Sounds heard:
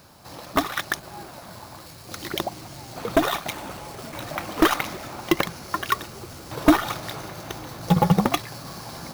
ocean, water